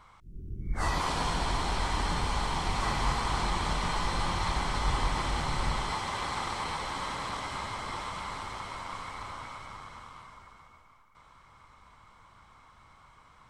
whisper inhalish1
Just some examples of processed breaths form pack "whispers, breath, wind". Extreme time-stretching (granular) and reverberation.
suspense, noise, breath, steam, processed